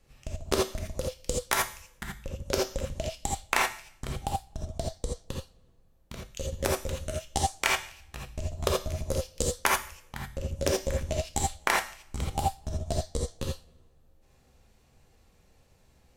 Body percussion rhythm made by lips, torax, snap fingers, thighs, mute and bright palms, palm on the cheek and click tongue. Recorded with RODE NT1-A condenser microphone.